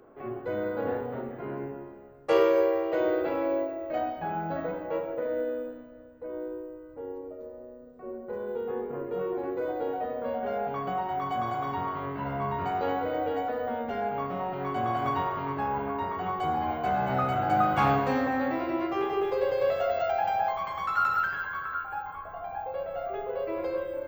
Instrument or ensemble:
solo piano